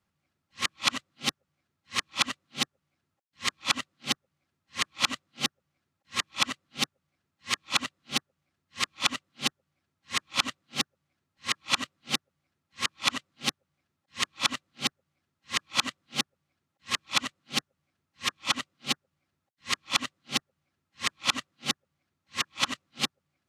Reverse Smacking
Smacking a desk manipulated in reverse. Recorded with a MacBook Pro.
Smacking, Reverse, MacBook